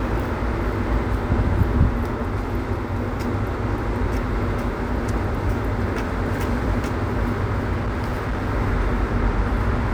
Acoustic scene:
street